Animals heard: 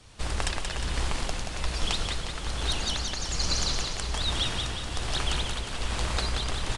Chestnut-sided Warbler, Red-eyed Vireo